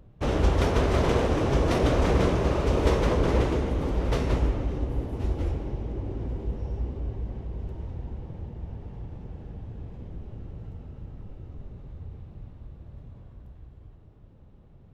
CTA RedLine Pass
The CTA (Chicago Transit Authority) elevated "el" Red Line passing north bound after the Addison stop. Recorded with a CAD M179 into a Marantz PMD661 MK II field recorder.
public-transit, field-recording, Chicago